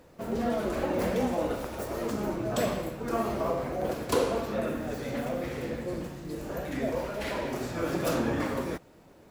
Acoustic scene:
crowded indoor